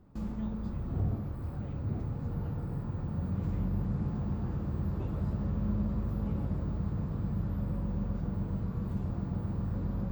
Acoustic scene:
bus